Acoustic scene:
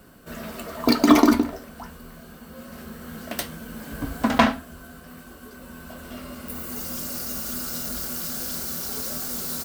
restroom